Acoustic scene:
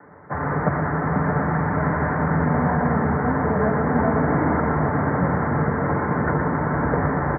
residential area